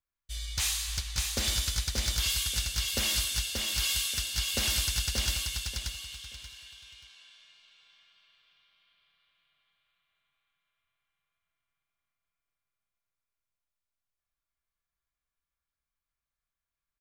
Death Metal Drums 1
brutal, core, cymbal, death, drums, metal, slam, snare